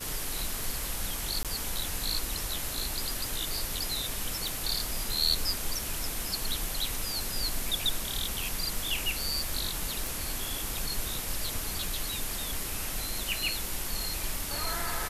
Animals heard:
Erckel's Francolin, Eurasian Skylark